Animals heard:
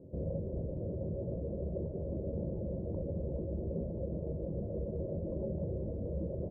Eastern Wood pewee, Hermit Thrush, Ovenbird, Scarlet Tanager